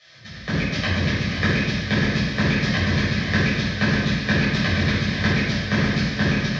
This is a minimal house loop, with a kick and a bass line.